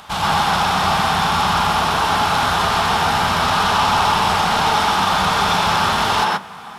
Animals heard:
Blue Jay